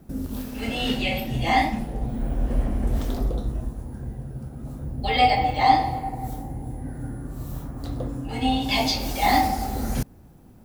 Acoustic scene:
elevator